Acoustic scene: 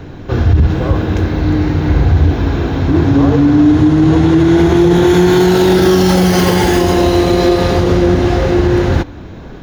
street